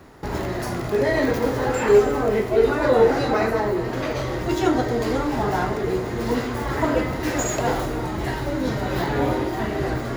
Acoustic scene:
cafe